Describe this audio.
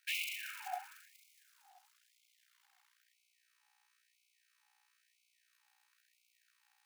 rim shot 1
a dark and distorted rim shot sound
dark, distorted, hit, reverb, rim, sample, shot, sound, wave